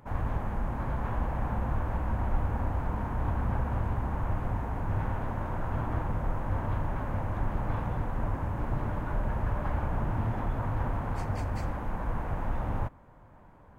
0032 Traffic background waiting metro
Traffic, construction, birds background. Music metro information
20120116